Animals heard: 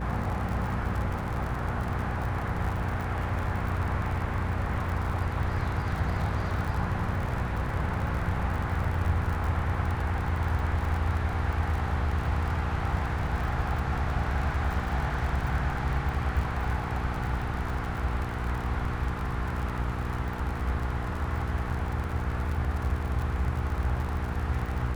Ovenbird